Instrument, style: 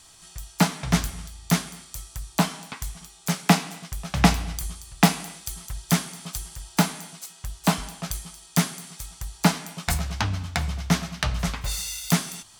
drum kit, rock